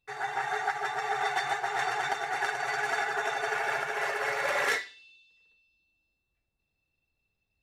Metallic lid of pan rolling in the kitchen counter. Mic: Neumann KM 185 Supercardioid, Zoom F8 recorder